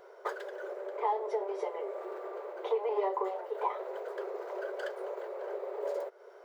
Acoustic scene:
bus